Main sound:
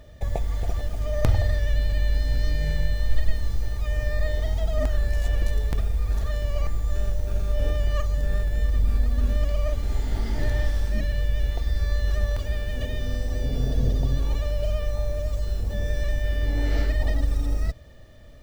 mosquito